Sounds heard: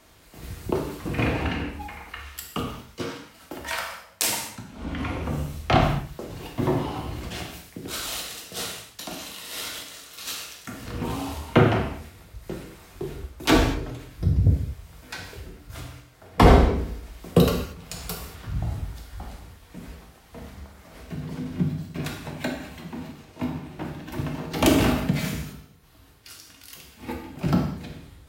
door open close, footsteps, wardrobe drawer open close